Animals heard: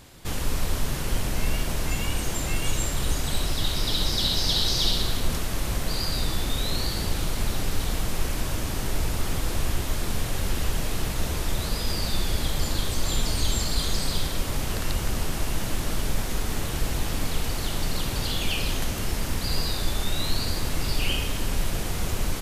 Blackburnian Warbler, Eastern Wood pewee, Ovenbird, Red-breasted Nuthatch, Red-eyed Vireo